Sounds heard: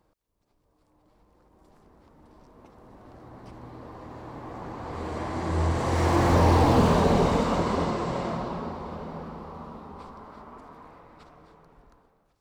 car passing by, motor vehicle (road), vehicle, car